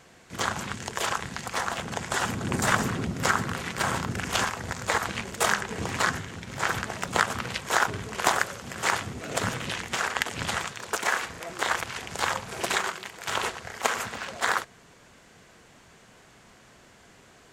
Footsteps on rocky surface